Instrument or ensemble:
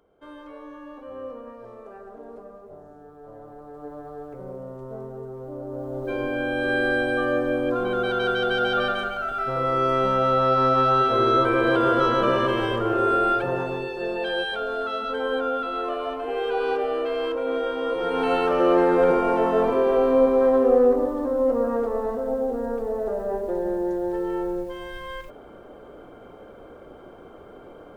wind octet